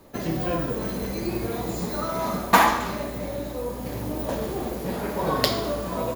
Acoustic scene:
cafe